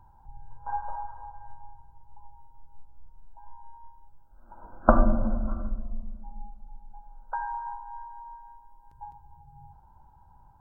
horror ambient factory
Sound of chains and the ticking on an iron rail mixed together and proccesed. Creates the sound of a creepy factory perfect for horror themed projects.
Sounds recorded with a phone and edited with audacity.
horror, sinister, factory, thrill, anxious, suspense, haunted, scary, creepy, terrifying, spooky, ambient